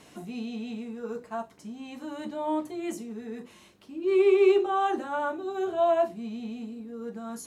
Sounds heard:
drip, liquid